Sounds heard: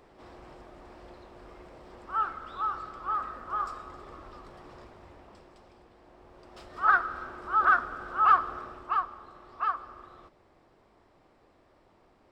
crow, bird, wild animals, animal